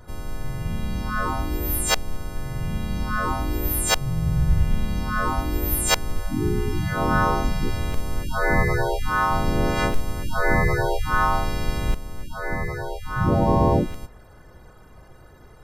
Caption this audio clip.
Weird Noisesw
a, g, t